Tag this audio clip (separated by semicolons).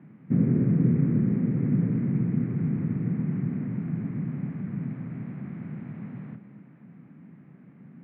phase-vocoding; granular; viola; soundhack; repitch; processed; low; uplift; cinematic; maxmsp; ableton-live; synthesis